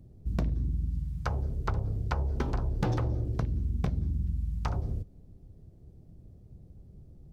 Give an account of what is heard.
continued beat variations on 4 drums, own design.
drums, experimental, music